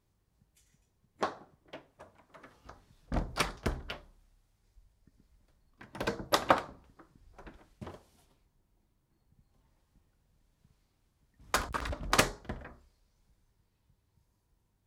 Wood Door Open and Close
wooden door opened and closed several times